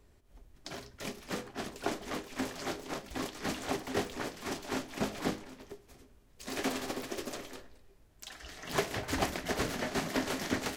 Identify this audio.
Water Bottle Shake
Shaking different water bottles, one has lots of soap and water in it, another has alcohol, another has a bit of water and a little soap...
Recorded with Zoom H2. Edited with Audacity.
alcohol, bar, bartender, bottle, cocktail, drink, liquid, mix, mixer, mixing, plastic, shake, shaking, show-off, stir, water